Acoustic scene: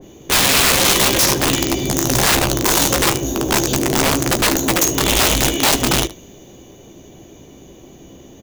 subway